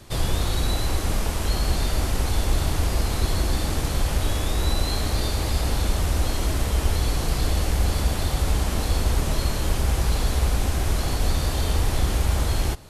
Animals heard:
Eastern Wood-Pewee